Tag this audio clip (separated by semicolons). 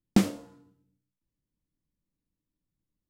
drum; processed; real; sample; snare